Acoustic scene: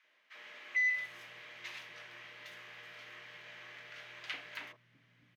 kitchen